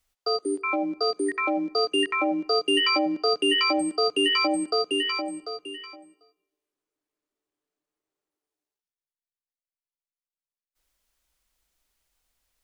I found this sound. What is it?
beeps in rhythm made with a computer. recorded and edited with logic synth plug ins.